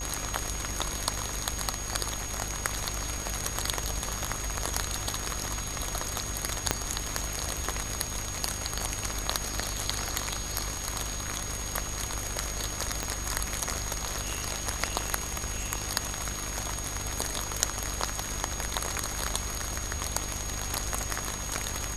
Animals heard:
Common Yellowthroat